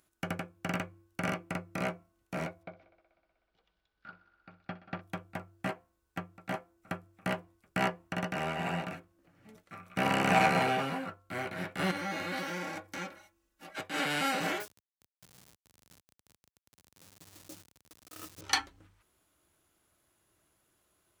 Cello Contemp-Techniques2
Contemporary String Technique used to produce some SFX on a Cello.
Cello, Horror, Sounds, SFX, Flageolet